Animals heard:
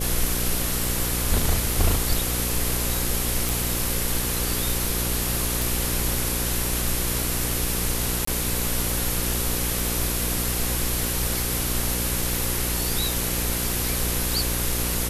Hawaii Amakihi